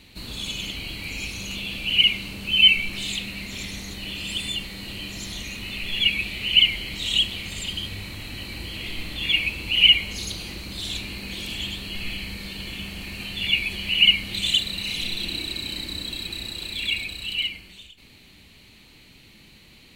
A recording made around 5 AM in early April....the peaceful but yet exhilirating ambience of Spring birds and crickets. There is an ocassional cricket who sounds like he literally must have been sitting point-blank in front of my microphone - a great surprise, you can literally hear his wings stridulating. Recorded using the Handy Zoom H4N and the built-in stereo mics.
ambience, birds, crickets, early-morning, field-recording, forest, katydid, nature, nature-scape, peaceful, pleasant, serene, sound-scape, spring, woods